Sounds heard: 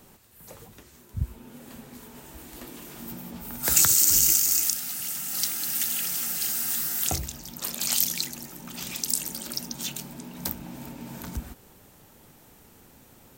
running water